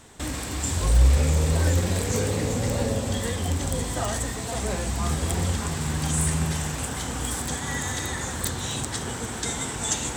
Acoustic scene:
street